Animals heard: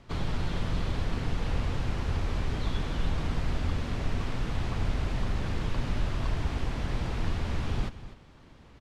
Blue-headed Vireo, Ovenbird